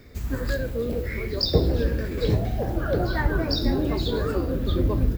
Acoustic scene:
park